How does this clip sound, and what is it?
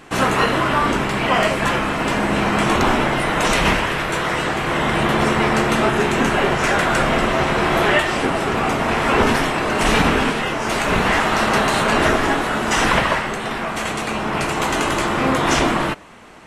jeleniagora bus020710
02.07.2010: about 9.30. Sobieszow (Jelenia Gora district in the Low Silesia region in south-west Poland). in the bus between two bus-stops (Muflon and Urzad Celny) on the Cieplicka street.
jelenia-gora, punch-ones-ticket, steps, mzk, engine, voices, poland, noise, field-recording, bus-service, sobieszow, people, bus